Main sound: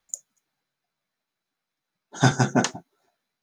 laughter